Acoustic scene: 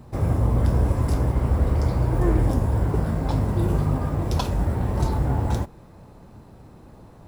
residential area